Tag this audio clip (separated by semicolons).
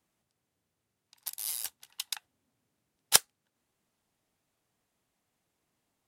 camera-click; shutter; sound-effect; Zorky-4